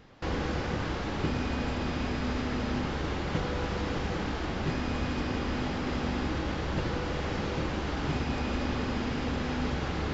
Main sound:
slide rail